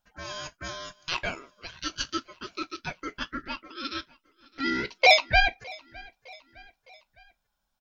Robot Robby 1
Robot sound effects.
alien, computer, machine, mechanical, robby, robot, scary, sci-fi, scifi, space, weird, wierd